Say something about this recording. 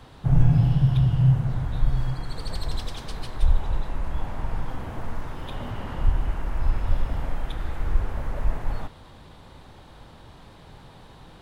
Subway rubbles overhead
Subway train approaches rumbles overhead on concrete trestle bridge. Birds singing, city hum BG.
birds, bridge, field-recording, rumble, subway, train